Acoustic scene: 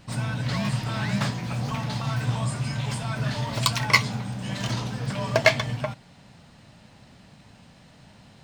restaurant